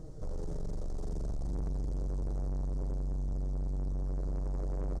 The sound of two Eurocopter EC 155 B1 helicopters, flying by very close to each other, just a few hundred meters away, from where my recorder was placed. The Doppler effect is quite easy to hear in this recording. You can also hear the wind blowing in the trees.
Recorded with a TSM PR1 portable digital recorder, with external stereo microphones. Edited in Audacity 1.3.5-beta on ubuntu 8.04.2 linux.
ec, trees, wind, helicopter, backgroundnoise, flying, fly-over, eurocopter, 155, air, windy, b1